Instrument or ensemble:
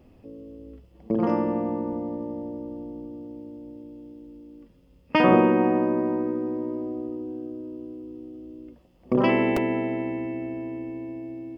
electric guitar